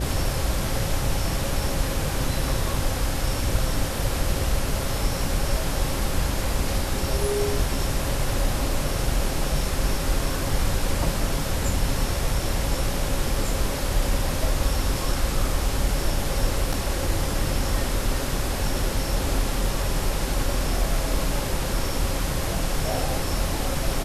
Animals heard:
White-tipped Dove